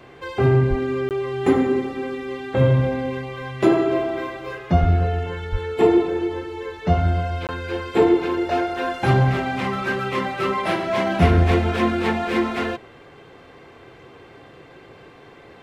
Happy Background Music Orchestra (Loop)
Genre: Happy, Orchestra
Just another orchestra experiment
background, happy, loop, music, orchestra, string, woodwinds